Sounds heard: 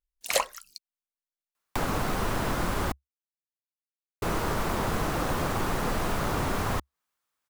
splash and splatter, liquid